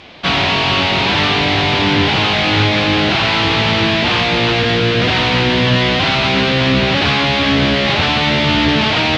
12 first electric guitar power chords
From E to E. Note-5th-8th (Power chord)
Guitar, Electric